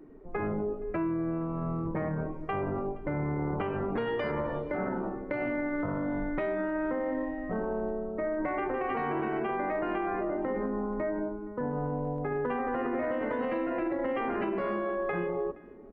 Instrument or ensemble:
solo piano